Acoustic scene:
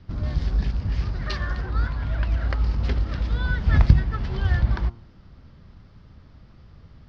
residential area